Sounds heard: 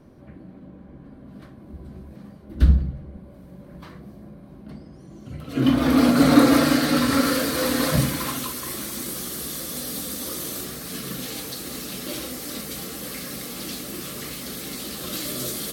door open close, running water, toilet flushing